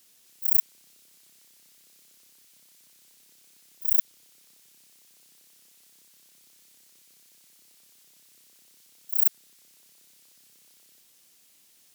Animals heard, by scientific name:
Pterolepis spoliata